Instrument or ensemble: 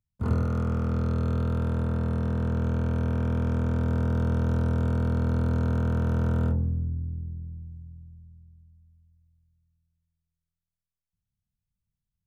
contrabass